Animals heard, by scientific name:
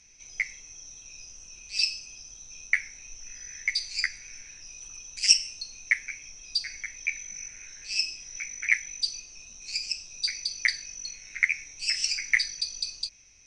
Dendropsophus minutus, Dendropsophus nanus, Pithecopus azureus